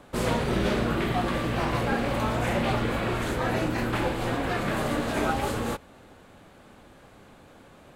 I wandered through the Chinatown Centre Mall in Toronto, Canada. The recording stops a bit early because I accidentally pulled the wire out the the recorder.Recorded with Sound Professional in-ear binaural mics into Zoom H4.
binaural, canada, chinatown, crowd, field-recording, geotagged, inside, mall, people, phonography, shopping, toronto